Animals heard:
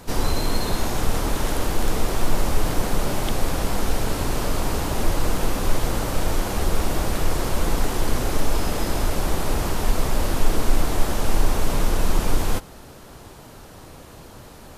Black-throated Green Warbler